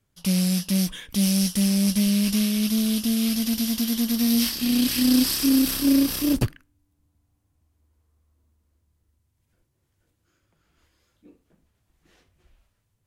A simple build up I made by Beat-boxing
Beat-box, drums